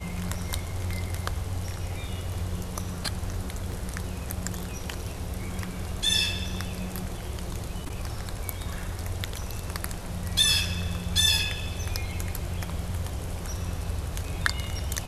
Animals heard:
Blue Jay, Wood Thrush